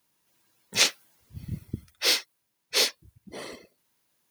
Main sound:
sigh